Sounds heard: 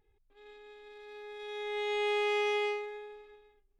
bowed string instrument, musical instrument, music